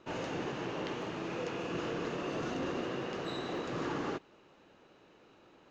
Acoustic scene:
subway station